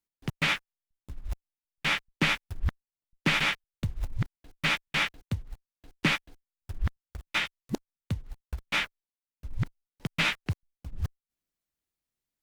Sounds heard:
scratching (performance technique), musical instrument, music